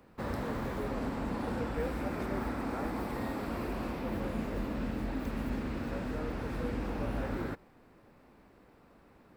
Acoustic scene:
residential area